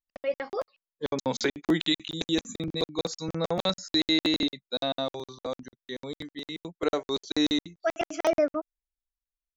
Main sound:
throat clearing